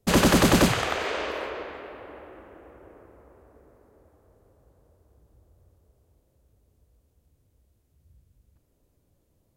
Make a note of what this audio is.
Venäläinen kk Maxim. Jykevää sarjatulta lähellä, kaikua.
Paikka/Place: Suomi / Finland / Hämeenlinna, Hätilä
Aika/Date: 01.11.1984